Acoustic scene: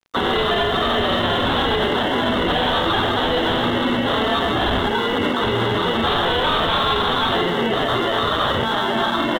cafe